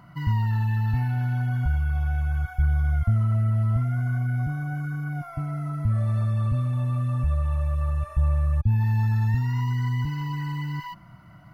Spacey Lofi loop 86 BPM
86, ambient, beats, bpm, chill, lo-fi, lofi, loop, loops, melody, music, pack, sample, samples, spacey